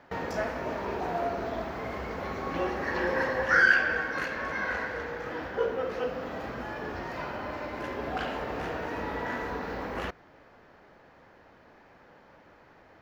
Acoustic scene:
crowded indoor